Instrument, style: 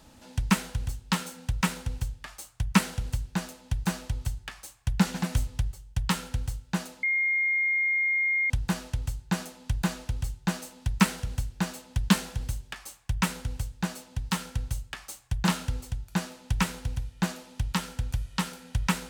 drum kit, rock